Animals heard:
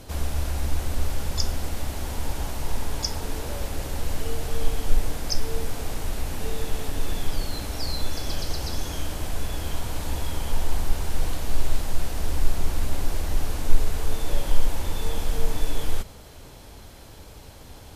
Black-throated Blue Warbler, Blue Jay, Downy Woodpecker, Mourning Dove